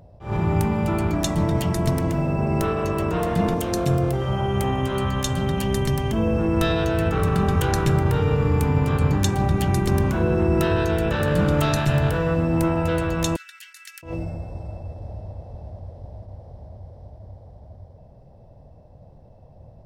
After Voyage 01
a short piece of music
electronic, soft, music, short, theme